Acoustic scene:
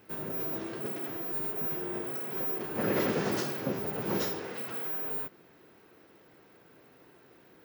bus